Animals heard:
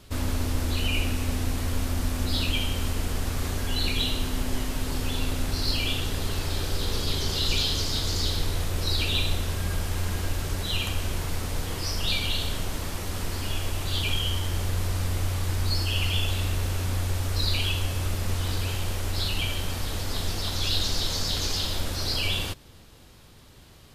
Ovenbird, Red-eyed Vireo